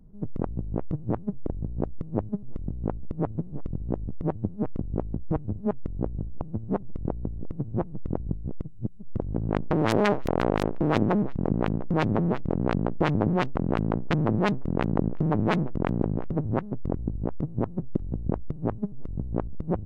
One in a series of long strange sounds and sequences while turning knobs and pushing buttons on a Synthi A.